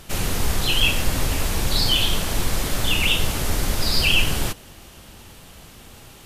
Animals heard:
Red-eyed Vireo